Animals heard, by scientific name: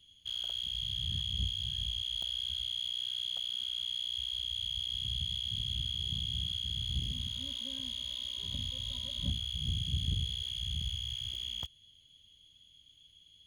Gryllotalpa vineae